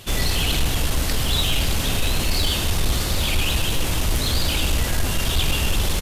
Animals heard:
Eastern Wood pewee, Red-eyed Vireo, Wood Thrush